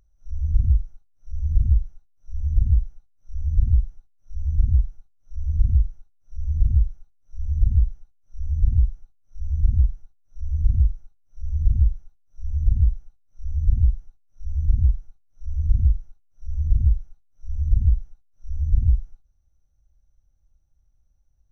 Dinosaur Heart Beat from wind sound record use Zoom H1 2013.
dinosaur, dragon, heart